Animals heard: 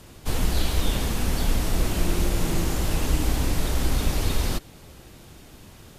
Blue-headed Vireo, Ovenbird